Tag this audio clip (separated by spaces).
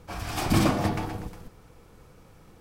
clang metal metallic sheet